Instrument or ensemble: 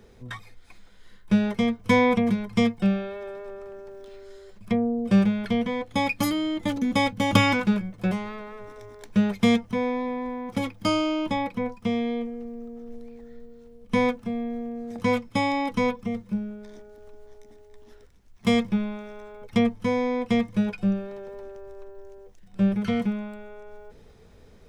acoustic guitar